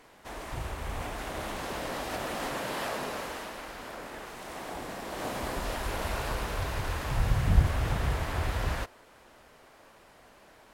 Seaside Stereo 2
Raw recording of the seaside. Edited with Audacity.